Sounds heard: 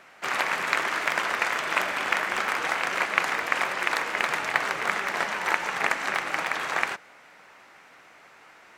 applause, human group actions